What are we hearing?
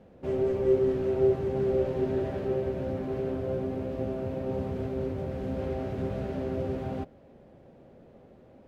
This is for a play in a scene high up in the sky. A shaman calls on the North Wind to help him show another man the truth about himself. The mood is meditative.